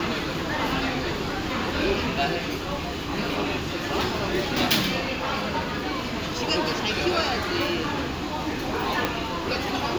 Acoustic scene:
crowded indoor